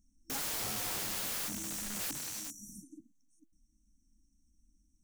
Angry Crowd
These people sure are angry.
angry, audience, boo, booing, crowd, mad, outraged